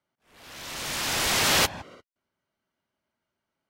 a user interface sound for a game
woosh, user-interface, click, videogam, swish, game